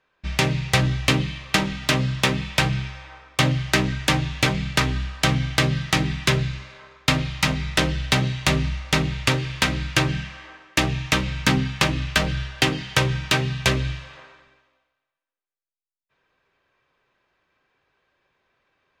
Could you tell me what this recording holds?
Deep House in Serum.
Dance, EDM, Electro, House, Techno